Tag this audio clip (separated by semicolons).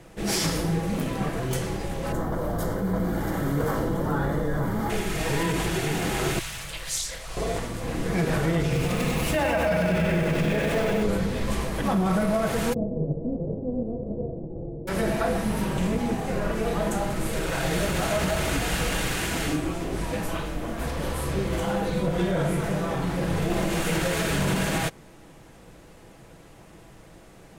tailor; people; morocco; field-recording; street; voice